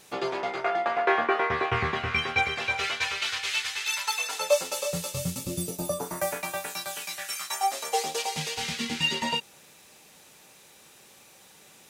some pads arpeggiated to play together with a flange and phase effect on them. 140 BPM
melody, trance